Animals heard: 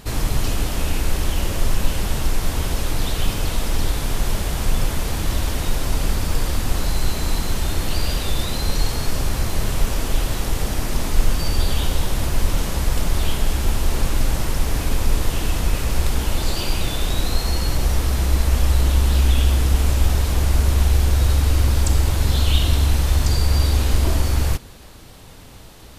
Black-throated Green Warbler, Eastern Wood pewee, Red-eyed Vireo, Winter Wren